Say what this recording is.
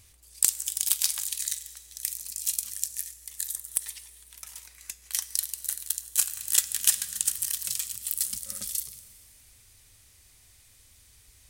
Crunching Leaves
Leaves being crunched but can sound like other things if needed
crackers, Crunching, Crunching-leaves, fall, Fire-crackers, Leaves, Outside